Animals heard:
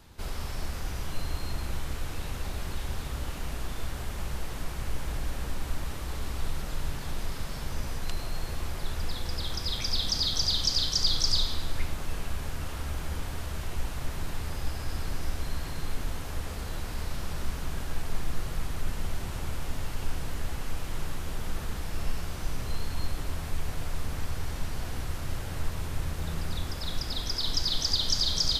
Black-throated Green Warbler, Ovenbird